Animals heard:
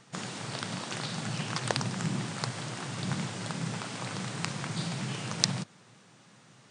Scarlet Tanager, Winter Wren